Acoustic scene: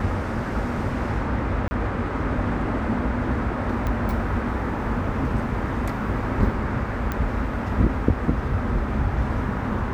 street